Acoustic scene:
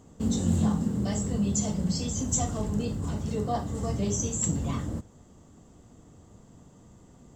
bus